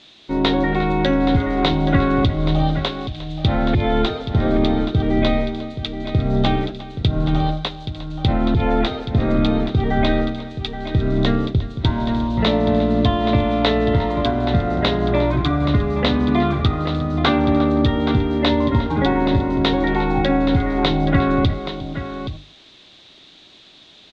Summer Sound (fixed track 57)
Track: 57/100
Genre: Lo-Fi
Fixed track, too much bass from previous.
backgroun-music, bass, lo-fi, synth